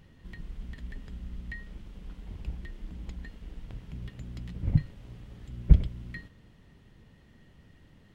I recorded this sound back in 2002. Hard to hear, but its a florescent light bulb that was about to burn out. It started making this sound.
clang, clink, ding, dink, plink